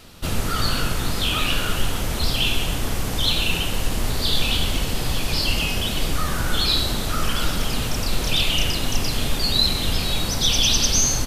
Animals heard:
American Crow, Black-throated Blue Warbler, Ovenbird, Red-eyed Vireo